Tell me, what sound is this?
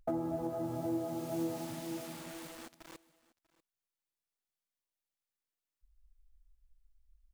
getting to the winery
ambiance, ambience, atmos, atmosphere, but, light, winery